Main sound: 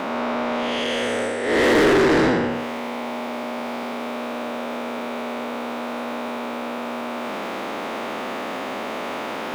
cough